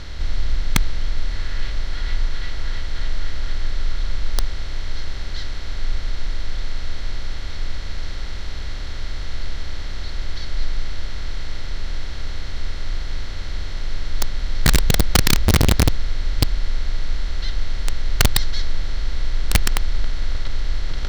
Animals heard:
Erckel's Francolin, Hawaii Amakihi